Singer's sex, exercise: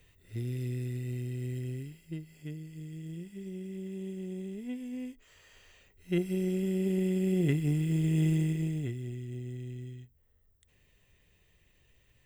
male, arpeggios